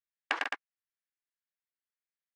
nep trommel
minimal, percussion